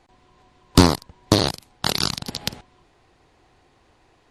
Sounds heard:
fart